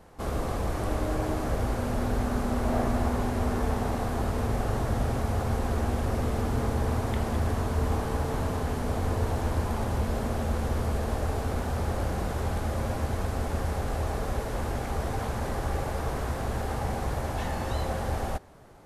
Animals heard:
Wood Duck